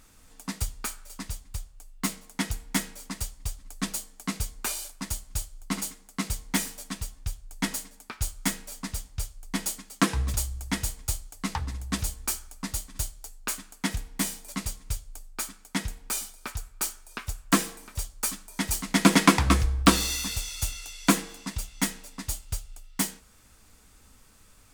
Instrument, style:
drum kit, middleeastern